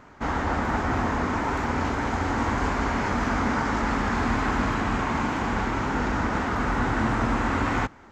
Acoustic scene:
street